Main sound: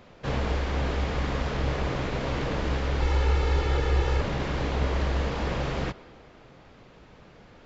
fan